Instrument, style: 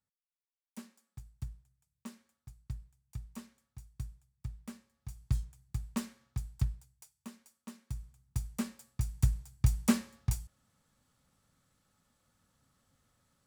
drum kit, rock